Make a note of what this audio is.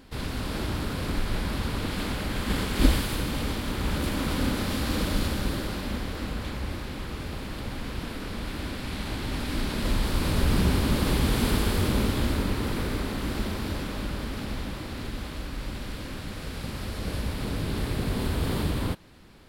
porto 19-05-14 quiet to moderate waves on rock beach 10m from surf break
Quiet day, close recording of the breaking waves.